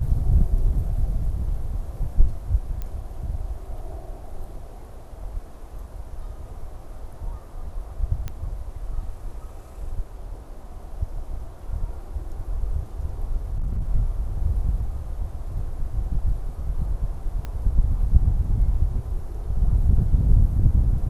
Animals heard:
American Crow